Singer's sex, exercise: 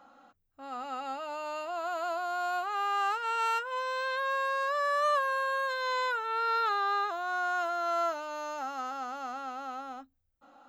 female, scales